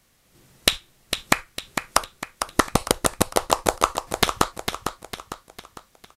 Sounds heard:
clapping, hands